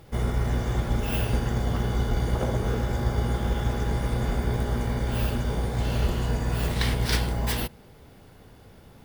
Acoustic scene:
kitchen